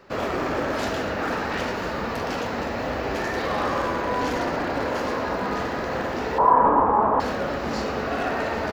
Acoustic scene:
crowded indoor